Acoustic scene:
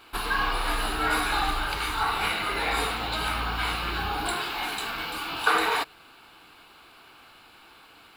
crowded indoor